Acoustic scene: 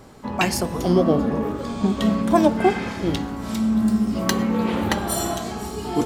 restaurant